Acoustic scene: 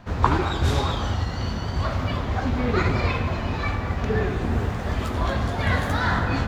residential area